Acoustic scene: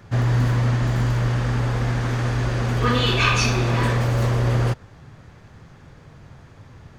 elevator